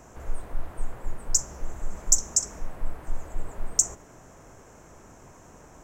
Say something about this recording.
Robin alarm call
Alarm call of an Erithacus rubecula. Recorded in August in Scotland using the BP4025 microphone, a Shure FP24 preamp and a Korg MR2...and that Robin wasn´t far away from the microphone.
alarm, birdsong, field-recording, Robin, scotland